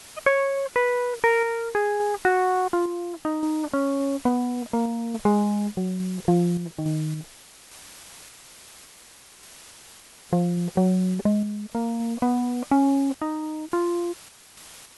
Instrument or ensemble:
electric guitar